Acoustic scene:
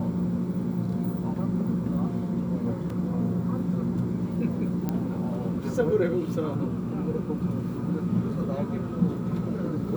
subway